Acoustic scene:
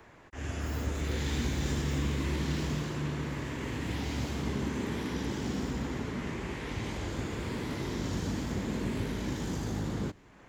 street